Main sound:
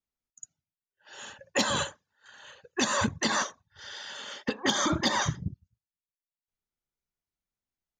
cough